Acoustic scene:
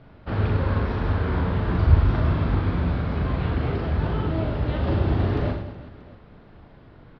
street